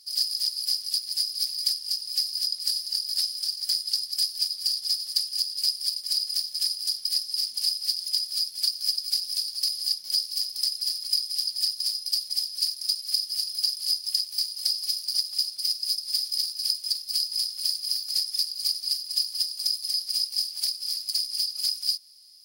Sleighbells Shaked Phase Corrected 120 bpm 15-4 LUFS
120 bpm adjusted; Stereo (large diaphragm condenser (SCM900) and dynamic (SM58) with slight phase adjustment. 122 120 bpm with tempo embedded with file from Presonus Studio One.
bells, Christmas, holidays, jingle, seasonal, winter